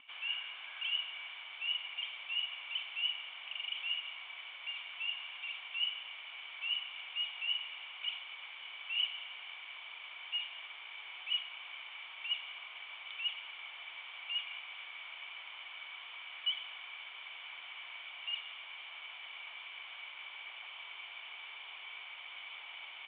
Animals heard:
American Crow